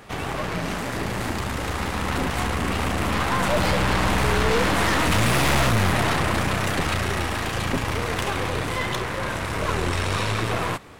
A car drives past on a Paris street.